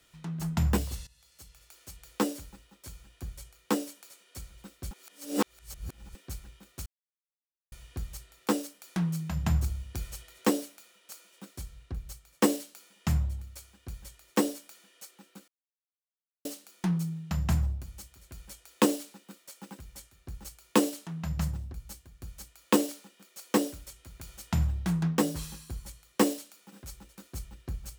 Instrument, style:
drum kit, afrocuban